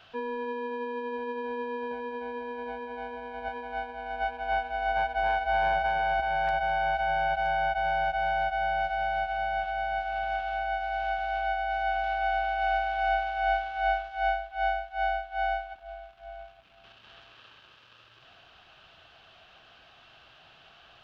Digital Modulation and Feedback 03
Feedback and interferences for sound designers and sound artists
Experimentation, Feedback, Induction, Interference, Modulation, Noise, Sound-Design